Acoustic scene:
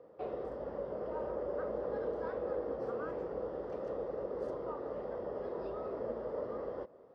residential area